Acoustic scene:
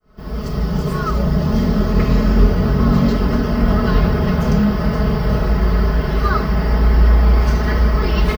residential area